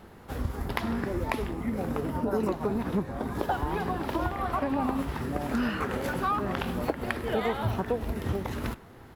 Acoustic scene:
park